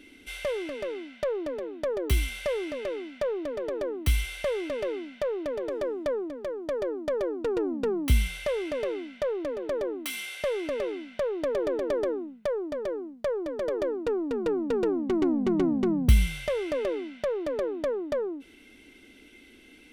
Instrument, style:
drum kit, jazz